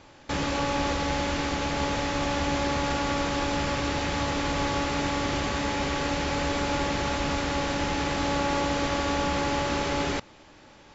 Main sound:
fan